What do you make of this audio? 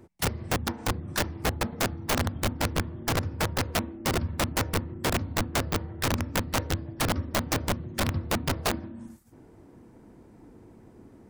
Barril prensado
En algunos pueblos venezolanos en vez de usar la tambora, utilizan este tambor, el cual tiene forma de barril. El cuero es fijado con prensas de metal. De uso en las parrandas venezolanas.Este sonido lo grabamos como parte de una entrevista que le realizamos a Rafael Rondón, director del grupo "El Valle". Se realizó una grabación simple con un celular Sony y luego se editó con Audacity, se ecualizó y normalizó.
"In some Venezuelan towns, instead of using the tambora, they use this tambor, which is shaped like a barrel. The leather is fixed with metal presses. For use in Venezuelan parrandas. We recorded this sound as part of an interview we conducted with Rafael Rondón, director of the group "El Valle".